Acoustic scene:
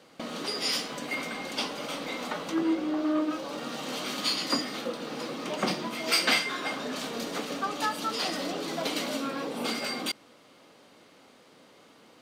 cafe